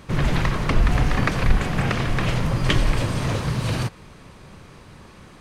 CHATHAM DOCKYARD STEAM TRAIN
Steam Train at Chatham Dockyards
chatham, dockyards, steam, train